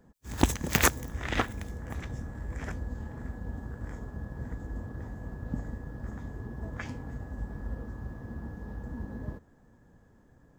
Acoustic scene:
park